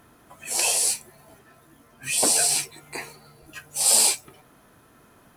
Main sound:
sniff